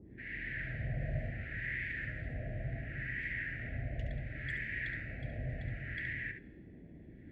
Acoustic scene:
car